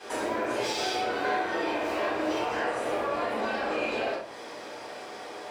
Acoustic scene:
subway station